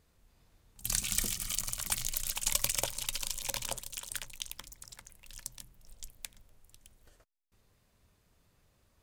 Pouring Soup in a Metal Pan - Long,Slow,Nasty
This sound was recorded for use in a video game mod. It was used as part of vomiting sound effect. Pretty gross. I heated up a bunch of vegetable soup to get it nice and slushy, and poured it back and forth between metal pans. This was a fun one to record, though my back porch got pretty messy. I did this with a couple of Kam i2's into a Zoom H4N (though I think it sounds better in with just one side in mono).
Hear the sound in-game here:
splatter, Gross, horror-effects, fx, slush, splash, slow, nasty, dirty, gore, Vomit, liquid, long, splat, Vegetable-soup, guts, Soup, blood